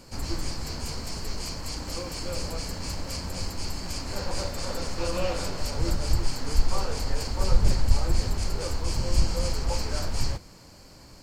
Crickets+chatter Split
Crickets, a couple of men chattering in croatian in the background. Recorded from a balcony at around 11 pm in june, 2018 - in Split, Croatia
nature, night, summer, crickets, insects